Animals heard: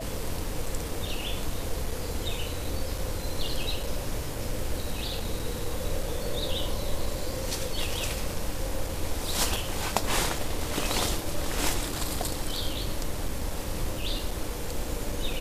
Red-eyed Vireo, Winter Wren